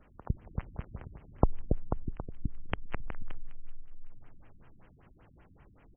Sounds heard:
crackle